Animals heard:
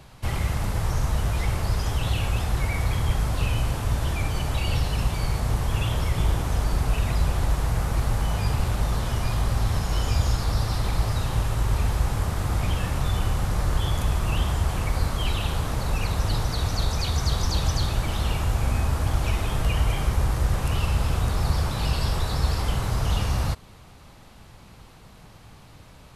Common Yellowthroat, Gray Catbird, Ovenbird, Red-eyed Vireo, Yellow Warbler